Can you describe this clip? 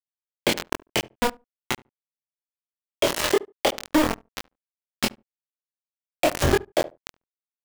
coughing on coffee
Right before recording a long, spooky exhale into my coffee cup, a little bit of coffee went down the wrong tube... but I'm okay :)
coughing, hack, hacking